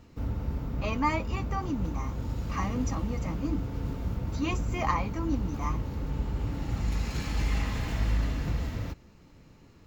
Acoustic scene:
bus